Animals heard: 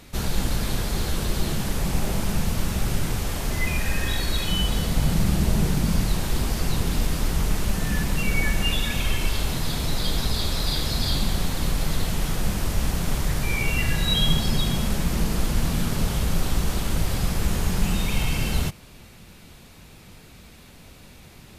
Common Yellowthroat, Hermit Thrush, Ovenbird, Wood Thrush